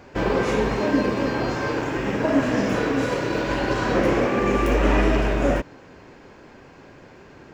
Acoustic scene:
crowded indoor